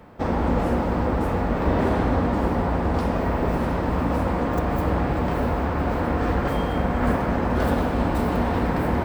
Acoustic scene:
subway station